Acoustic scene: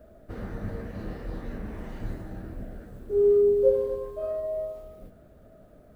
elevator